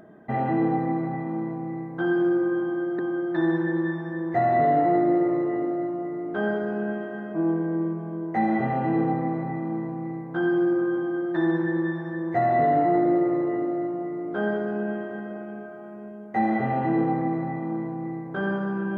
lonely piano3 60bpm
jingle, mood, movie, ambient, cinematic, soundscape, ambience, trailer, chord, interlude, music, loop, film, scary, background, atmosphere, pad, instrumental, dramatic, horror, piano, radio, suspense, dark, drama, instrument, spooky, background-sound